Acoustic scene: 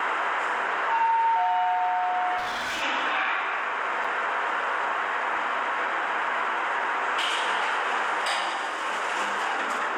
elevator